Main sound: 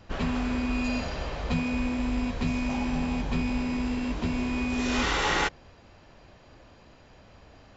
slide rail